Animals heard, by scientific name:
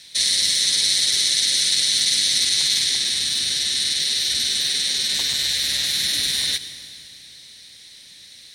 Psaltoda harrisii